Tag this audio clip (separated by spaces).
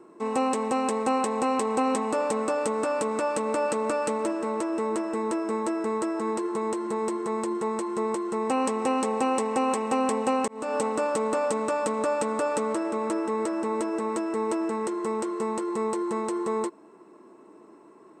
loop string